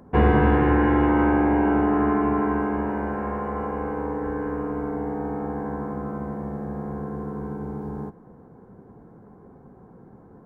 Low Piano Minor 2nd + Timpani hit long resonance
Low minor second interval in a grand piano plus a timpani attack, with long resonance.
tension, scary, piano, dramatic-dissonance, suspense, long-resonance, timpani